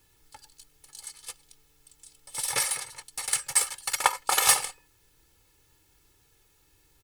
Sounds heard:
cutlery and silverware, domestic sounds and home sounds